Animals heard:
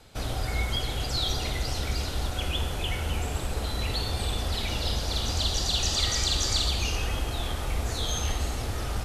Gray Catbird, Ovenbird